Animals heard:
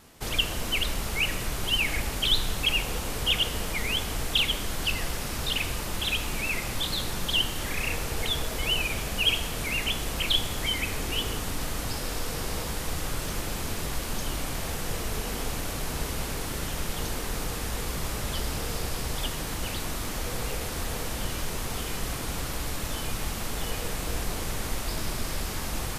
American Robin, Black-headed Grosbeak, Spotted Towhee